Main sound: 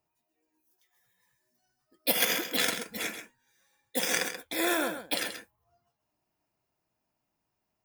cough